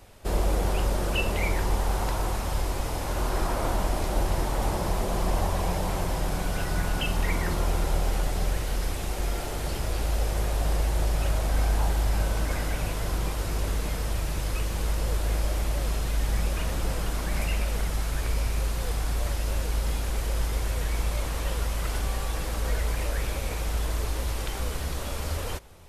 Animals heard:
Common Bulbul